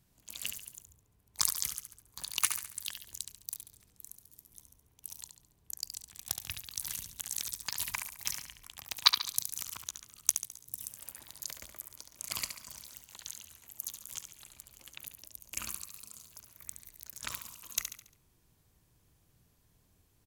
Guck, Slime, slippery Jelly slowly kneading squeezing with Hands, some Bubbles
Slime, Guck, Jelly